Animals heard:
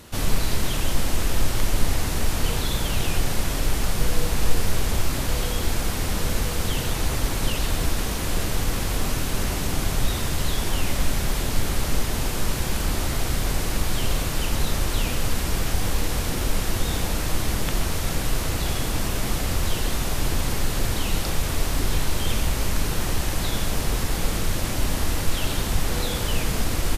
Blue-headed Vireo, Mourning Dove